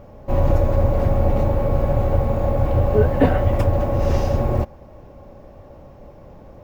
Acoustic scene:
bus